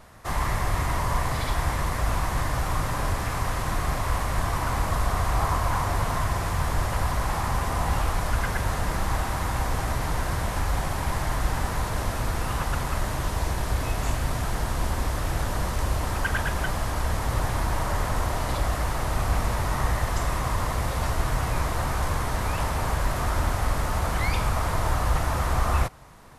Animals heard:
Great Crested Flycatcher, unidentified bird